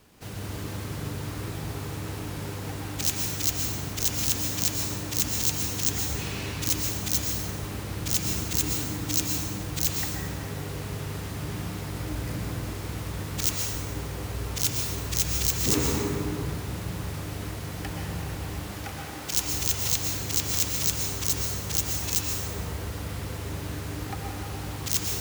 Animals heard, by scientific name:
Tessellana lagrecai